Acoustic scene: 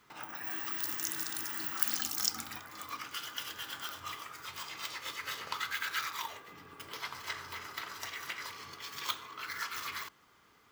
restroom